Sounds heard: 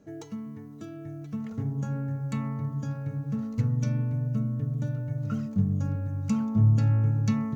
acoustic guitar, guitar, plucked string instrument, musical instrument, music